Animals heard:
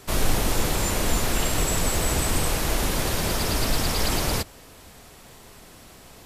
Dark-eyed Junco, Golden-crowned Kinglet, Western Tanager